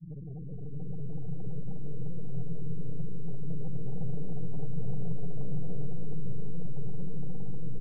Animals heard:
Hermit Thrush, Ovenbird